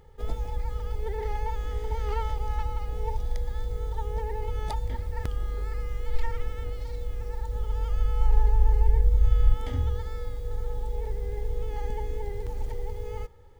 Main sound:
mosquito